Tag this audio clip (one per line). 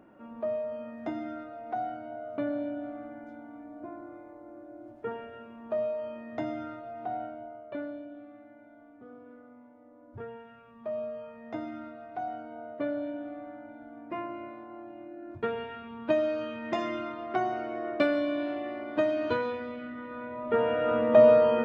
sinister
strange
noir
creepy
fear
eerie
scary
nightmare
piano
horror
spooky
drama
haunter